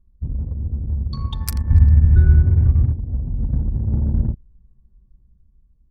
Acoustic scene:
car